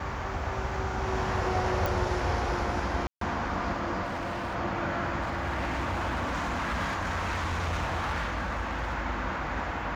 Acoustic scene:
street